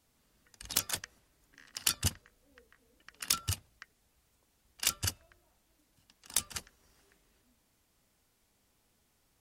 Seatbelt, Out, A
Raw audio of a seatbelt in a car being released numerous times.
An example of how you might credit is by putting this in the description/credits: